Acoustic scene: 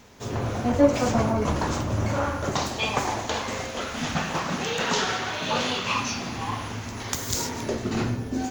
elevator